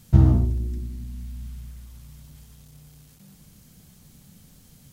Low Tom Of God Wet 013
kit, drum, tom, pack, set, realistic, drumset, low